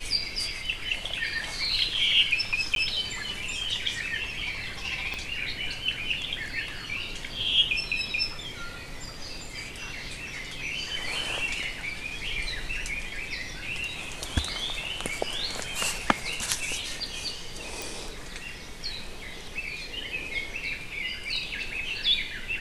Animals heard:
Apapane, Hawaii Creeper, Iiwi, Red-billed Leiothrix, Warbling White-eye